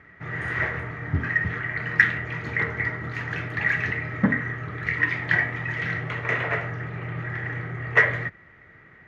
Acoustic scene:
restroom